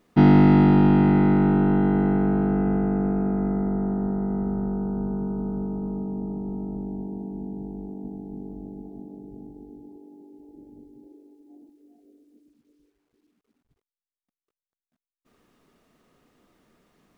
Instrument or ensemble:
harpsichord